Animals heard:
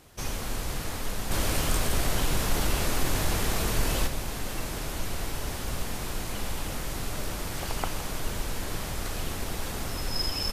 Black-throated Green Warbler, Red-eyed Vireo